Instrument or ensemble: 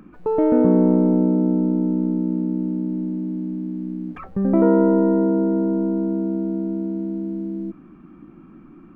electric guitar